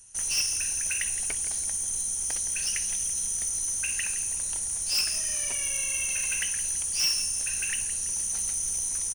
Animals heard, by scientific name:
Dendropsophus minutus, Leptodactylus podicipinus, Physalaemus albonotatus